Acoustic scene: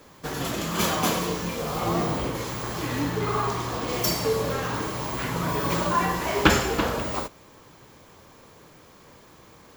cafe